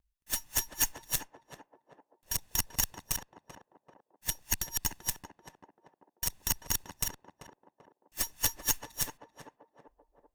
Zippo scraps
all the scraps Ii had over from the 1st file zippo open light close chucked in here to this one and gave a little reverb and mix pasted all in together
zippo, I-made-this, metallic, synthetic, chirp, recording, steel